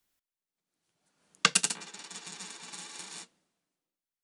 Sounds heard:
coin (dropping), domestic sounds and home sounds